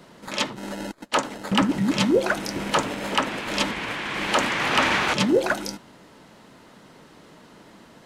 LoopSet 02.05-Busy Rhythm
Well... Throw everything in including the kitchen sink.
I already had a fridge sound on the previous one. SO now I added a processed washing-machine sound. Which I stretched to fit the tempo and then processed further using overdrive and rate-reduction effects.
Sounds used: